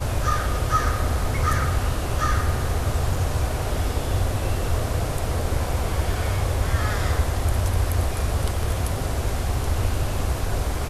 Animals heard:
American Crow